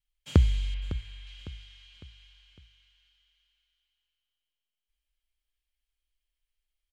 l4dsong loop end
End (or break) for drumloop